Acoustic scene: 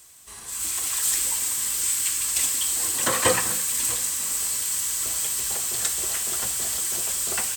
kitchen